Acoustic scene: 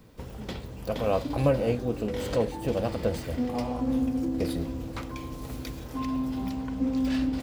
restaurant